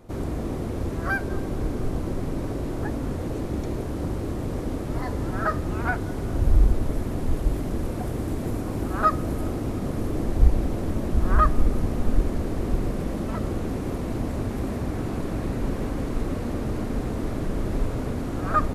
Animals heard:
Canada Goose